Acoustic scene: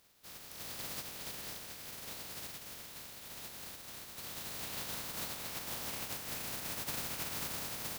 park